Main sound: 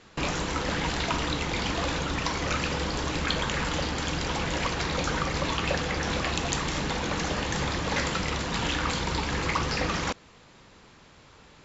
pump